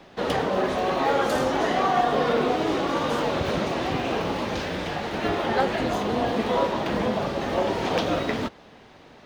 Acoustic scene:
subway station